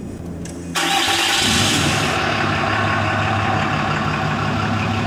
Truck-Diesel 07Dodge Start
Truck-Diesel, Start, 07Dodge